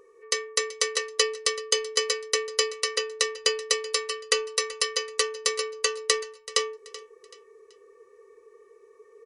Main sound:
cowbell